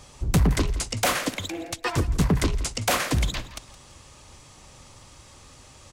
Hiphop/beats made with flstudio12/reaktor/omnisphere2